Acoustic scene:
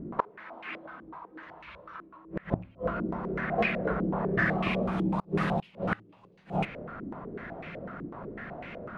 restroom